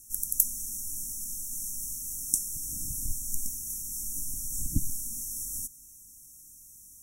A recording of a guitar chord, door, shower, words, grunting, rattling stuff etc. You can use this for any type of music or movie (war, love, comedy, etc)
ambience, stereo, guitar, room, shower, door